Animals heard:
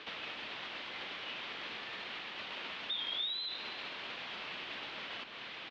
Eastern Wood pewee